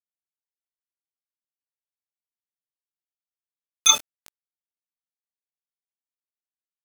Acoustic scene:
kitchen